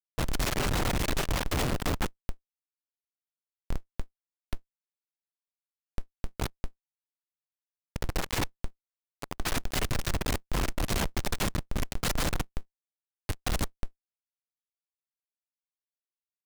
mic distortion
a broken microphone being moved around to make glitch distortion sounds. warning: loud